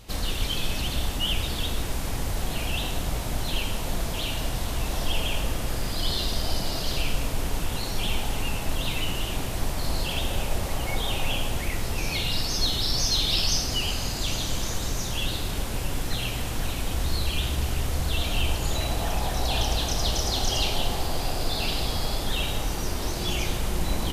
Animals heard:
Black-and-white Warbler, Chestnut-sided Warbler, Common Yellowthroat, Eastern Wood pewee, Ovenbird, Pine Warbler, Red-eyed Vireo, Scarlet Tanager